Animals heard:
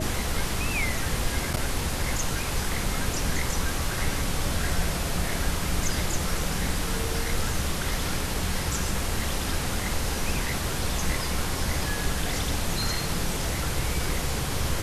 Keel-billed Toucan, Long-tailed Manakin, Yellow-crowned Euphonia